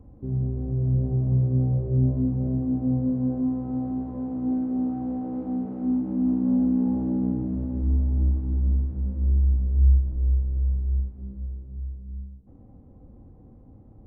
a synthetic physically modeled wind drone with lots of harmonics
steam, wind, overblown, growl, synth, feedback, organ, physical, modelling, pipe, Deep, bass, drone, noise, harmonics